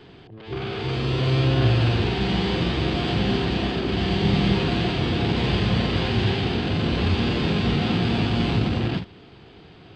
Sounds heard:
guitar, plucked string instrument, musical instrument, music